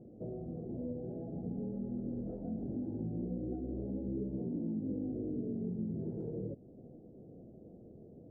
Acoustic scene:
cafe